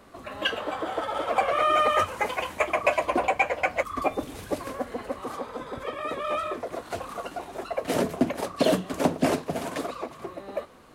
chicken shed 7 files stiched
7 takes from the chicken pen.
Field-Recording, Birds